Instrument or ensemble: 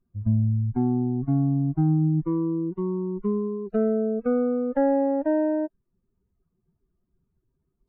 electric guitar